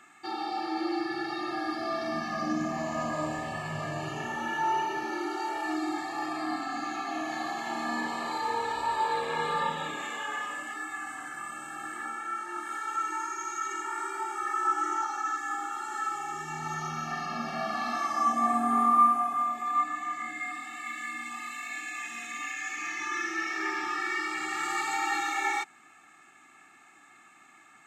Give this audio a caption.
06 chant bunker (04+05 combo)
strange sound design, . Fifth step of processing of the bunker singing sample in Ableton. recorded simultaneously the two previous samples (for more power and variations).